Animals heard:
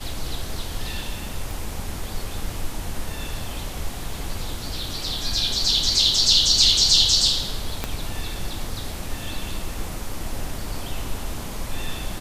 Blue Jay, Ovenbird, Red-eyed Vireo